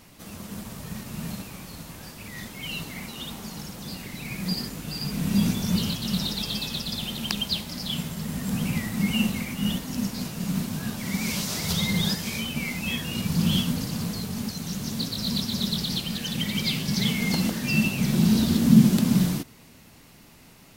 Recorded with cell.
Early summer, czech wood outside the camp, early evening ambiance